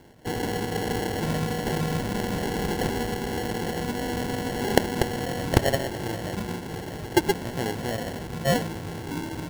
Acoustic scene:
cafe